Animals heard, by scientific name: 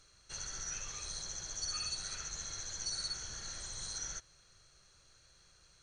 Boana albomarginata